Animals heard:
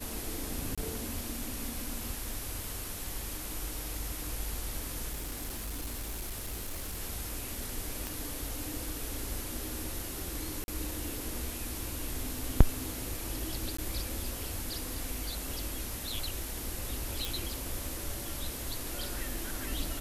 Erckel's Francolin, Eurasian Skylark, House Finch